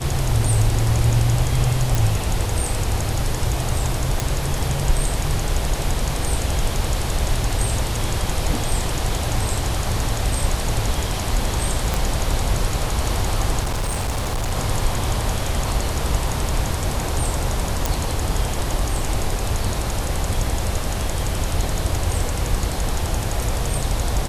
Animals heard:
unidentified bird